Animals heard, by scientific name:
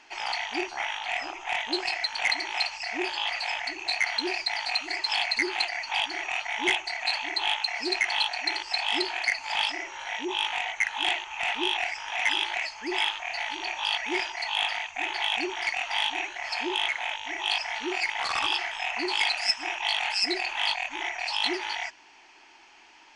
Boana raniceps, Dendropsophus minutus, Dendropsophus nanus, Leptodactylus fuscus, Leptodactylus labyrinthicus, Pithecopus azureus, Scinax fuscovarius